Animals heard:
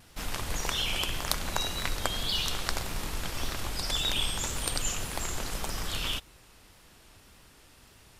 Black-capped Chickadee, Blackburnian Warbler, Red-eyed Vireo